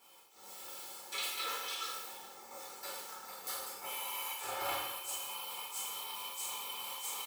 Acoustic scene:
kitchen